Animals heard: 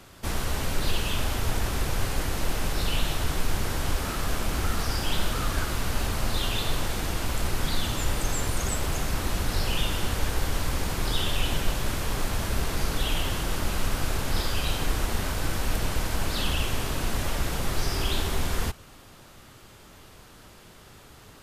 Blackburnian Warbler, Red-eyed Vireo